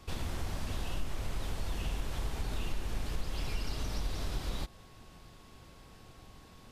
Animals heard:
Chestnut-sided Warbler, Magnolia Warbler, Mourning Warbler, Red-eyed Vireo